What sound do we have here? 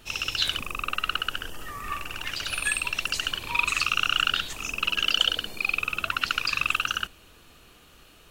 pond frog bird cleaned
Stereo recording by pond with loud frogs and audible birds. This is a denoised version of the other file I uploaded with a similar name.
frog, croak, frogs, pond, bird, nature, birds, field-recording, water